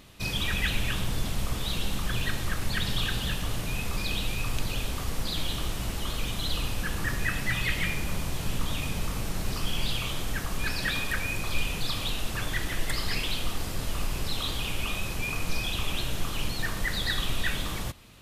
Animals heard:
American Robin, Red-eyed Vireo, Tufted Titmouse